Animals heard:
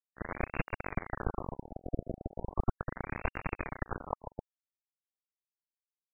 Black-throated Green Warbler